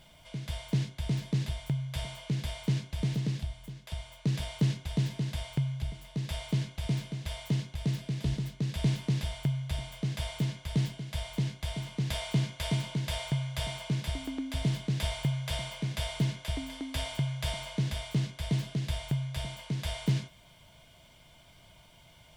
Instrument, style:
drum kit, afrocuban